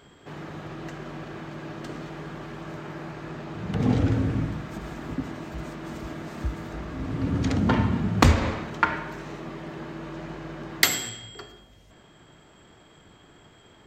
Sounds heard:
microwave, wardrobe drawer open close